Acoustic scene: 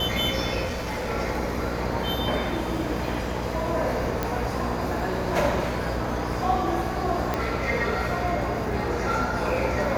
subway station